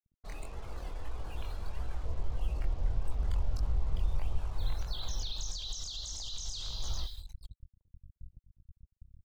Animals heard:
Ovenbird, Red-eyed Vireo